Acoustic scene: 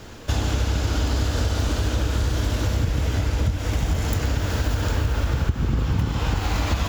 street